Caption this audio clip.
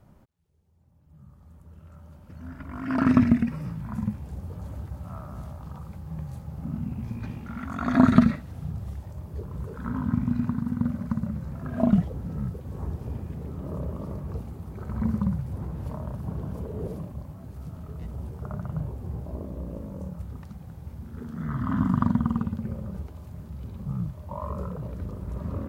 Bison - Yellowstone National Park
a recording from the sound library of Yellowstone national park provided by the National Park Service